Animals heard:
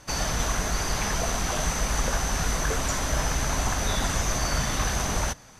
Orange-billed Nightingale-Thrush